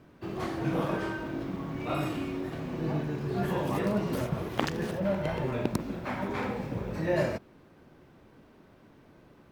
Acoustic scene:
crowded indoor